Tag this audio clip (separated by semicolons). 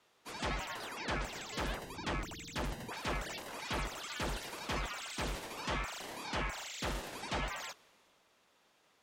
beat; digital; drum; electronic; loop; modular; synth; synthesizer; techno